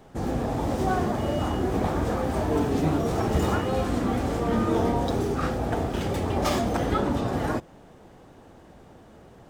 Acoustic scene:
crowded indoor